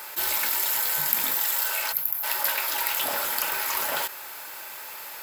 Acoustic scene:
restroom